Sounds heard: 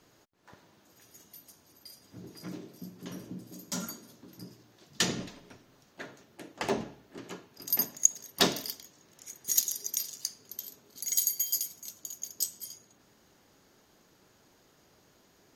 door open close, keychain